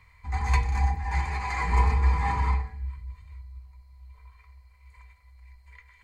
A contact mic attached to a bird feeder made that is made out of three plates